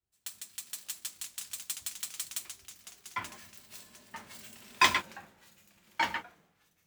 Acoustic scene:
kitchen